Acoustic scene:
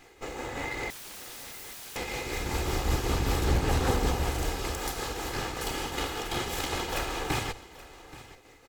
subway station